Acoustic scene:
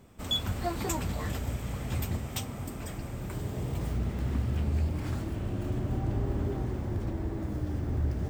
bus